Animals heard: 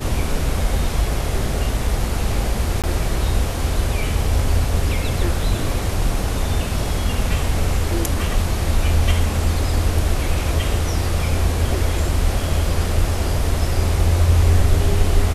Common Grackle